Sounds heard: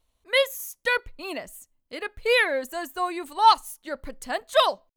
female speech and woman speaking, yell, speech, human voice, shout